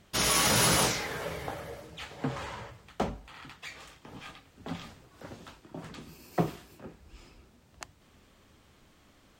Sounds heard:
footsteps, vacuum cleaner